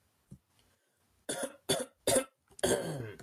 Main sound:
cough